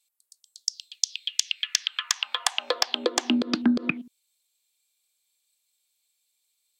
Synthesized sticky sounding ball bouncing down a well.